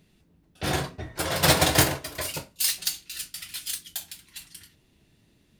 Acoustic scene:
kitchen